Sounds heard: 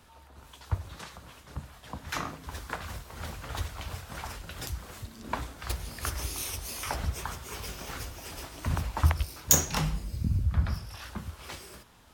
door open close, footsteps